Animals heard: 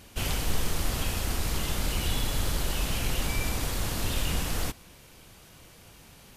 Red-eyed Vireo